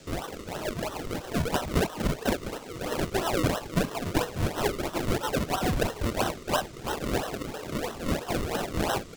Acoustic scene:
subway station